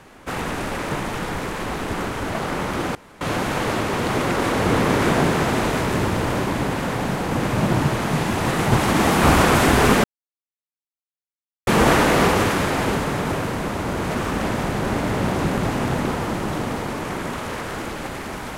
Ambience EXT day beach medium waves 3 (estoril portugal)
waves, beach, zoom, portugal